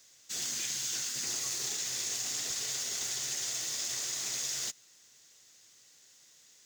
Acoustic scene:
kitchen